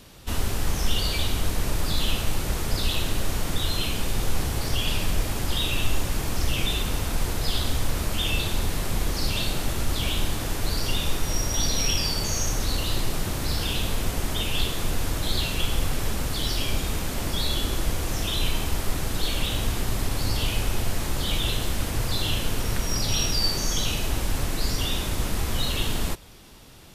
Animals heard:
Black-throated Green Warbler, Red-eyed Vireo